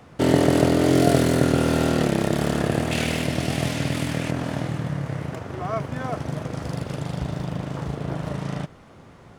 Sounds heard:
motorcycle, motor vehicle (road), vehicle